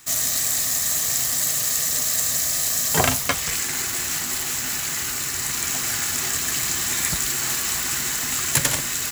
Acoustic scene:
kitchen